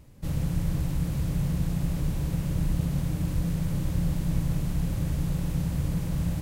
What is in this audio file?
Front recording of surround room tone recording.